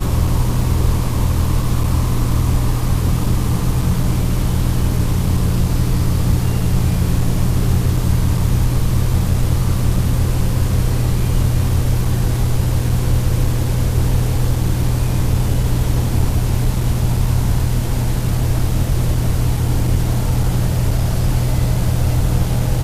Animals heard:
Hermit Thrush, Yellow-rumped Warbler